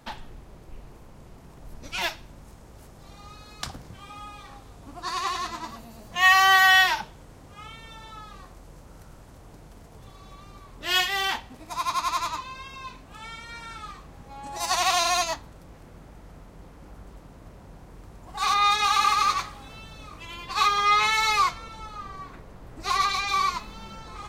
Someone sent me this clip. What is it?
You can hear some goats.